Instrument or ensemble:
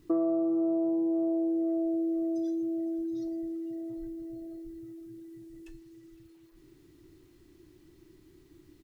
strumstick